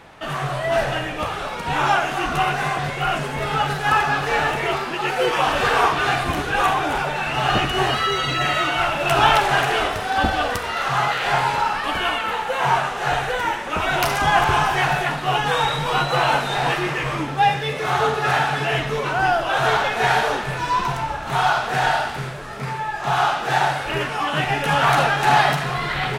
boxe match
Box match in North France.2014
Gong, speaker, fight with fervent supporters shouting, coach advice. 2 rounds.
Recorded with schoeps set up: overhall AB ORTF couple and 4 CMC6 MK4 located at the corners of the ring.
Reducted to LR stereo
boxe, match, sport